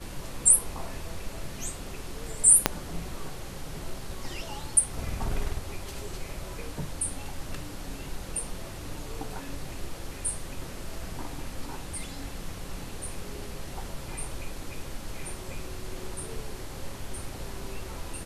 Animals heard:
Chestnut-capped Brushfinch